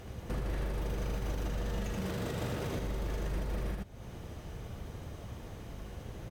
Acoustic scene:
bus